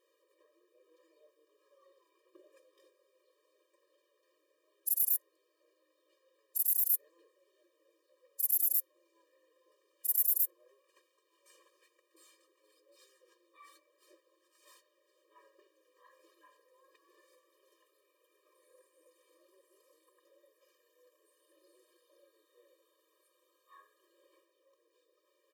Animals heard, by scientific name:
Ephippiger diurnus